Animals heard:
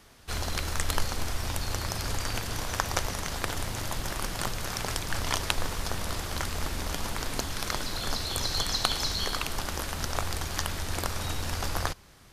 Ovenbird, Winter Wren